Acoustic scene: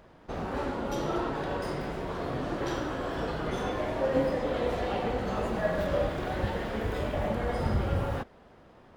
crowded indoor